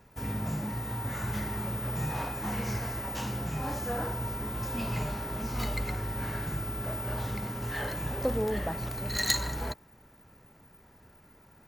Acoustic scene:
cafe